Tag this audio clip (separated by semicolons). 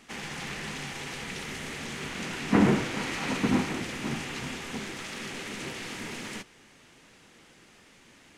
thunderstorm; engine; siren; old-style-english-fire-engine-siren